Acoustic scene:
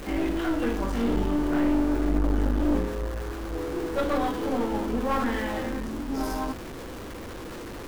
crowded indoor